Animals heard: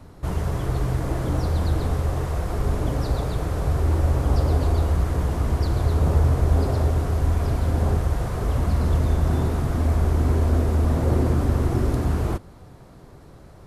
American Goldfinch